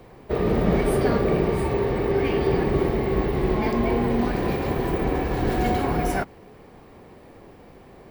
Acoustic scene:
subway